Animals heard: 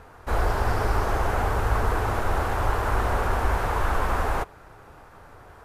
Black-throated Blue Warbler